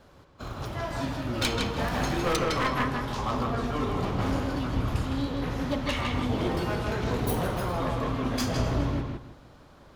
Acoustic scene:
restaurant